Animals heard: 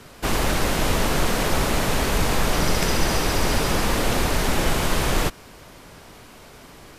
Dark-eyed Junco